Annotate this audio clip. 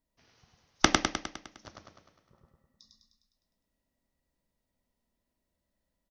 Punch Hit
This a great Brutal Fight sound effect by hitting a Canteloupe with a sponge......Really Hard!